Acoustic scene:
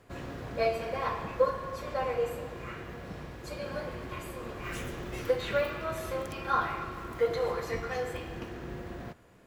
subway